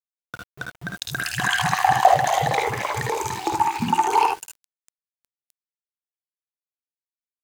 pouring in some wine